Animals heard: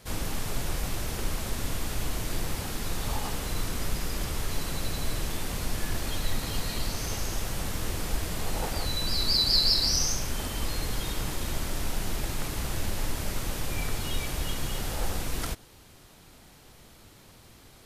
Black-throated Blue Warbler, Hermit Thrush, Winter Wren